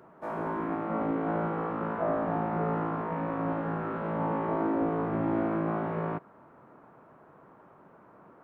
A note drone flanged.
chorus, drone, flange, flanger, low-A, synth, synthesizer